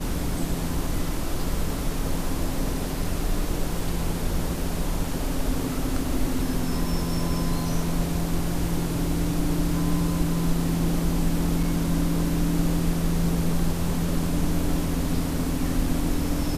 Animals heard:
Black-throated Green Warbler, Golden-crowned Kinglet